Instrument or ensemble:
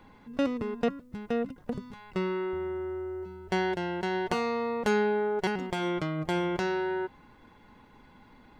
acoustic guitar